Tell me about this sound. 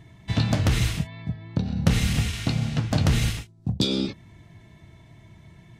EXCERPT 1 (slap bass, drums, guitars)
intro to a song. cut and paste with magix music maker.
drums, bass, guitars